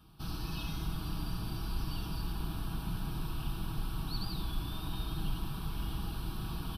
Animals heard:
Black-throated Blue Warbler, Eastern Wood pewee, Ovenbird, Red-eyed Vireo, Wood Thrush